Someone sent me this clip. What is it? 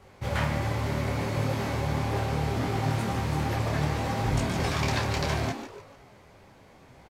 Crane ship unloading sand 1
A large crane unloading sand form a boat on a river near Delft. There also tiny sound of a duck, left near the end of the recording. Recordings made with a Zoom H2n with the microfoons set for MS-recording. MS-decoding is done manually.